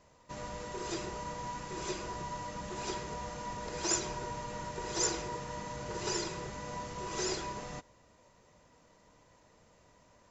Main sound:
slide rail